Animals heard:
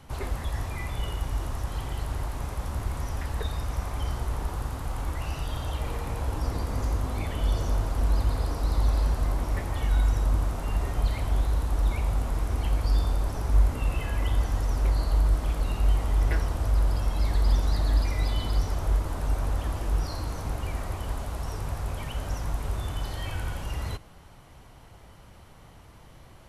Common Yellowthroat, Eastern Kingbird, Gray Catbird, Wood Thrush